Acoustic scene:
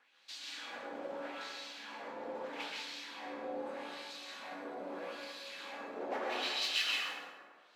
cafe